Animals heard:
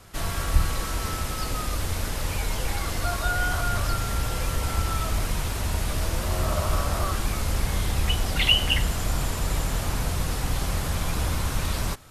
Common Bulbul